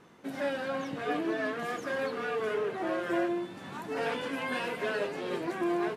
Chinatown Band Tune Up
Pre funeral march the band prepares to play through the march.